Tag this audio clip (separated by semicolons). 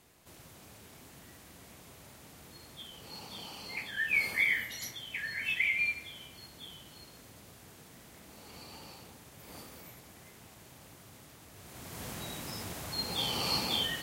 bird; morning; snore